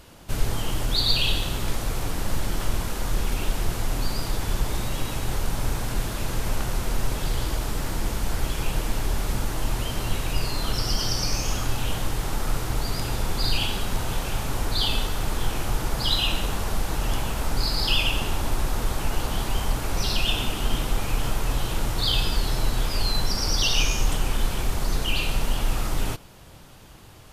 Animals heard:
Black-throated Blue Warbler, Eastern Wood pewee, Red-eyed Vireo, Scarlet Tanager